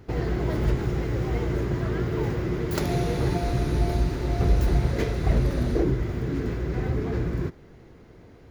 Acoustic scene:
subway